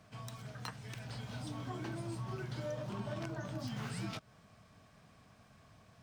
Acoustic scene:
restaurant